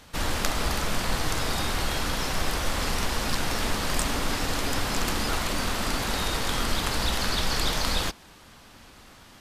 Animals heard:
Black-capped Chickadee, Ovenbird